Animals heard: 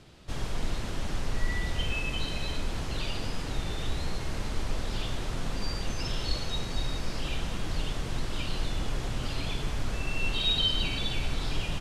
Eastern Wood pewee, Hermit Thrush, Red-eyed Vireo